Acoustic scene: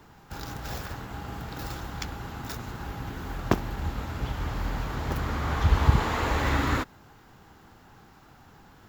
street